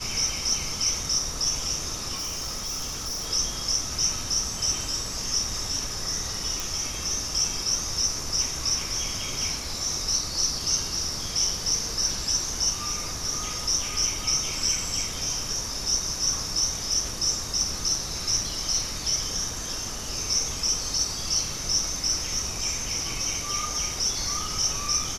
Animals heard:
Black-tailed Trogon, Black-throated Antbird, Green-backed Trogon, Hauxwell's Thrush, Russet-backed Oropendola, Undulated Tinamou, White-winged Becard